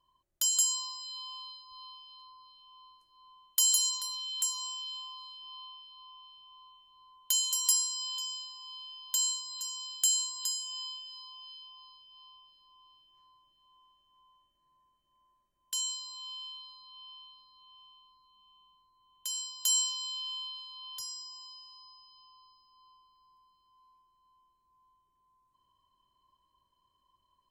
Korean Bell, Korea, Bell
Bell, Korea, Korean